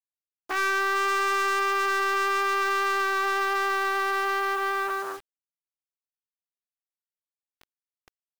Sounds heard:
trumpet, brass instrument, musical instrument, music